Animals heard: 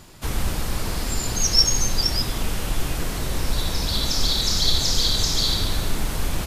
Brown Creeper, Ovenbird, Pine Warbler